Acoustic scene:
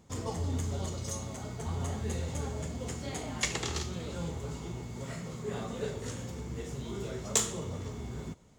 cafe